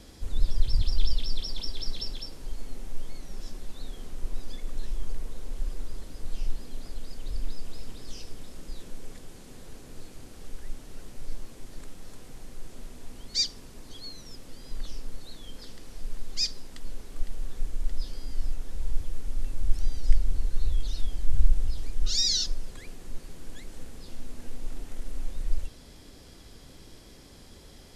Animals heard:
Hawaii Amakihi